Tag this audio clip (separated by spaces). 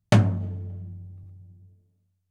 drums acoustic stereo